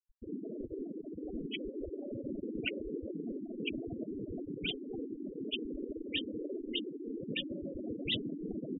Bird song ( erithacus rubecula ) recorded with ZoomH2in garden of Rixos Premium hotel in Belek ,Turkey. October2008